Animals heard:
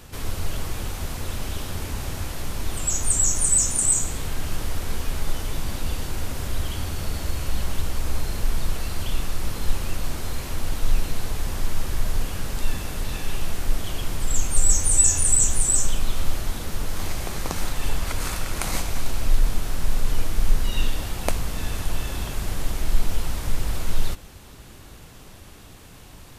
Blackburnian Warbler, Blue Jay, Broad-winged Hawk, Ovenbird, Red-eyed Vireo